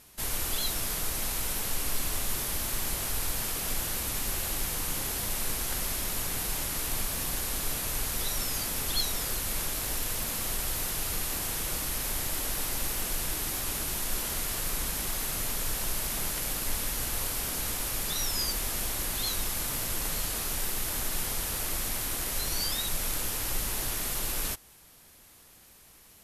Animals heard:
Hawaii Amakihi